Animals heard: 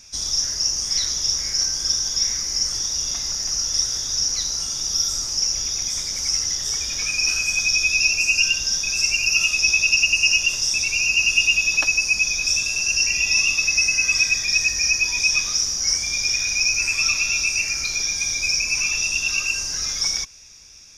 Black-faced Antthrush, Collared Trogon, Gray Antbird, Little Tinamou, Red-bellied Macaw, Straight-billed Woodcreeper, Thrush-like Wren